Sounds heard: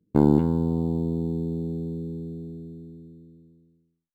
bass guitar, guitar, plucked string instrument, musical instrument, music